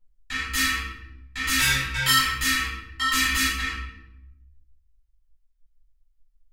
Silly-sounding synth loop.
ableton, live, loop, operator, synth